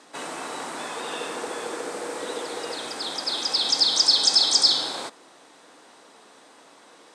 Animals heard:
Blue Jay, Ovenbird, Red-eyed Vireo